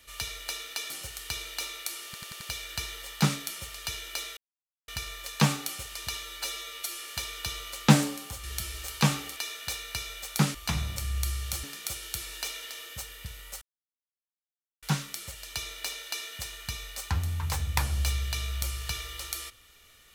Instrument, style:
drum kit, latin